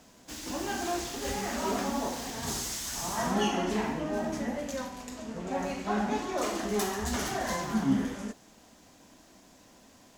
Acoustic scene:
crowded indoor